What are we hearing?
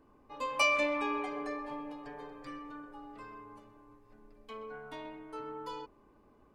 A little creepy ambiance bed I made for a DnD game, this is a moon guitar gently plucking around a d minor scale, with a few harmonic exceptions here and there!
background, minor, ambience, creepy